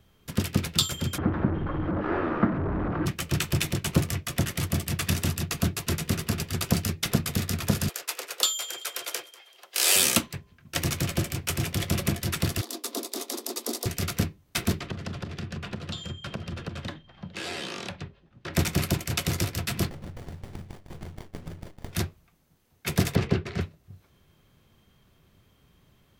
picht-type-writer
Sound of Pitch's typewriter for the blind. Typing, noise of paper and bell are recorded.